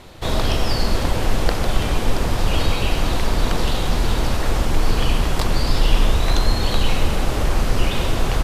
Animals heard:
Eastern Wood pewee, Ovenbird, Red-eyed Vireo